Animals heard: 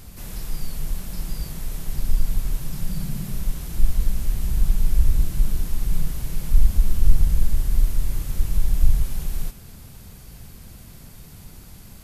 Rock Wren